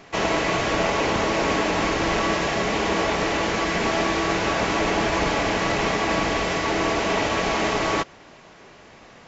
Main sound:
fan